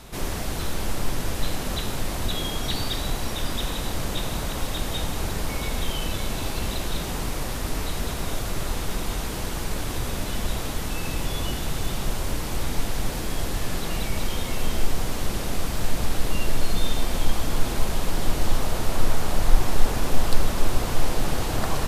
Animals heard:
Hermit Thrush, Red Crossbill